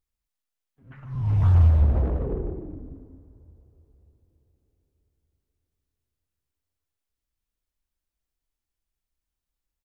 My first try for sound of space jet or something like that...
Used sounds:
- jet
- closing door
- helicopter
- fan